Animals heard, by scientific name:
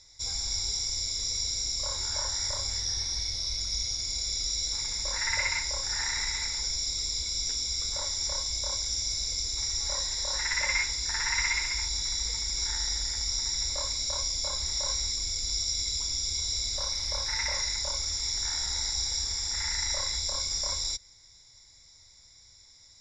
Boana albopunctata, Boana lundii